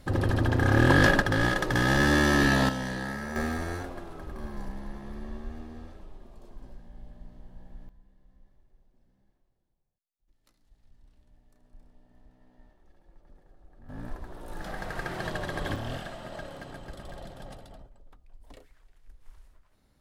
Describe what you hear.
Starting and driving my vespa